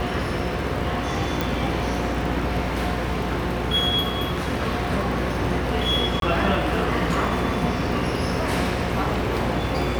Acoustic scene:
subway station